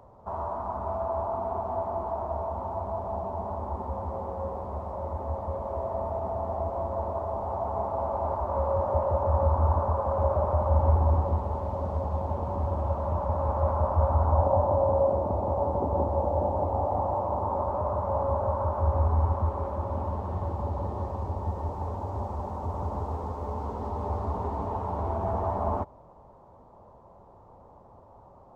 sound loop from a satellite recording of Jupiter…